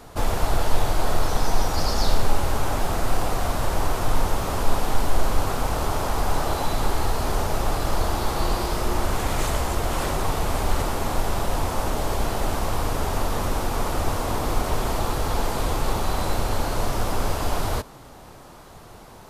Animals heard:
Black-throated Blue Warbler, Chestnut-sided Warbler